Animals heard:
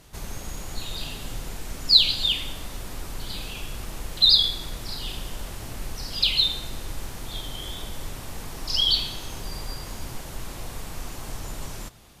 Black-throated Green Warbler, Blackburnian Warbler, Blue-headed Vireo, Red-eyed Vireo, Unknown